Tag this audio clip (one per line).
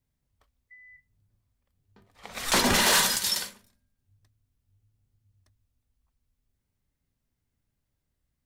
drop
gravel
metal